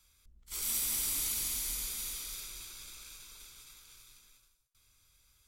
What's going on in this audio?
Sonido de un aerosol
Sound of a spray/aerosol